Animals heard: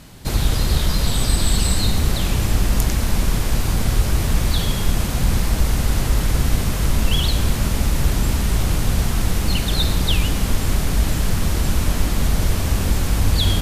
Blue-headed Vireo, Golden-crowned Kinglet, Ovenbird